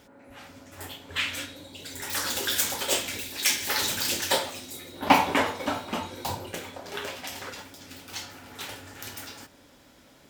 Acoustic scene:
restroom